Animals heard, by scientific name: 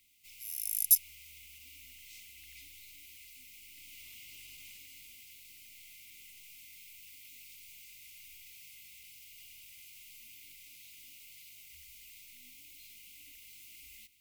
Poecilimon nobilis